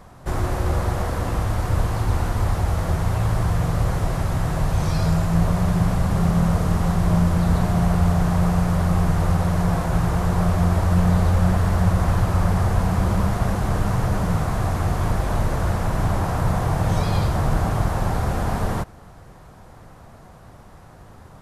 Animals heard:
Gray Catbird